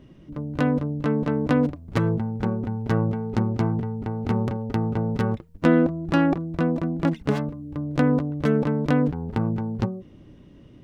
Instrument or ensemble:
acoustic guitar